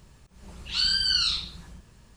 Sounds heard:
bird, wild animals, animal